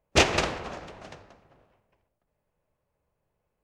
metallic crash
The sound of a collision with a metallic surface